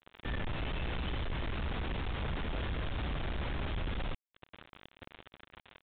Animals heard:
Hermit Thrush